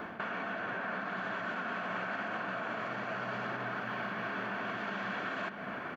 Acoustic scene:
street